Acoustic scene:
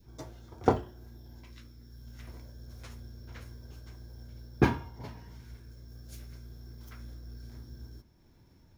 kitchen